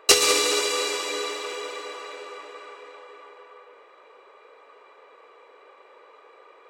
inoe tjing - Part 4
a very nice synthetic spooky hit. made this with a reaktor ensemble.
hit, industrial, scary